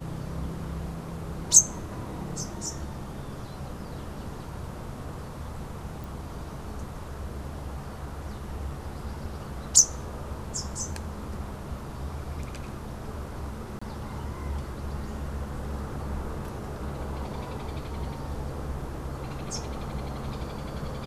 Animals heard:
Hoffmann's Woodpecker, Rufous-capped Warbler